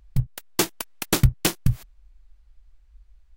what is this
Analog Beats
analog drum loop using white noise
analog, beat, dirty, drum, hat, hi, kick, loop, noise, old, school, snare, white